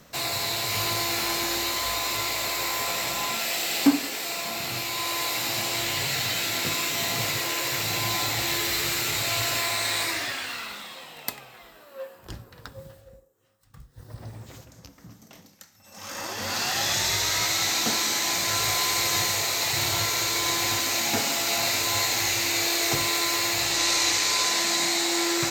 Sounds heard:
door open close, footsteps, vacuum cleaner